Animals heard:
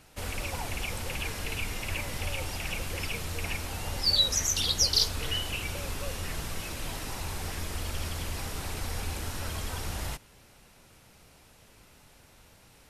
Brimstone Canary, Yellow-breasted Apalis